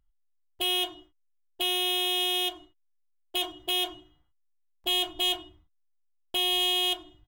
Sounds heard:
vehicle horn and car horn and honking, truck, car, motor vehicle (road), vehicle, alarm